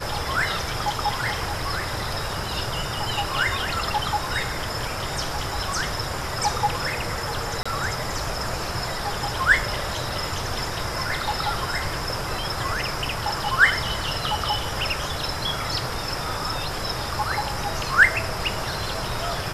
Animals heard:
Slate-colored Boubou